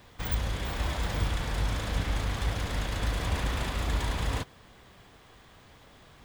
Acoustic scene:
street